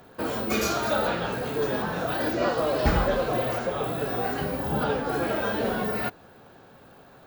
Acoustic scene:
crowded indoor